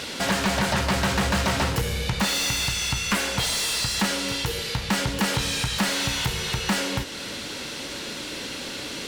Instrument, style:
drum kit, blues